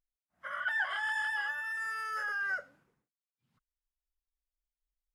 Rooster CsG
call, cock, country, morning, rooster, rural, side, village